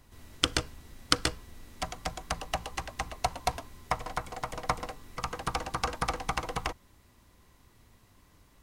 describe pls
Typing sounds from an ALPS made SM-FKB401 "ALPSaver" which uses SKCCBJ switches.